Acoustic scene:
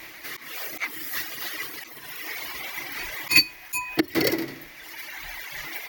kitchen